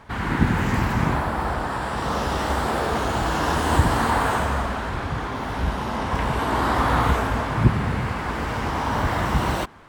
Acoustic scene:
street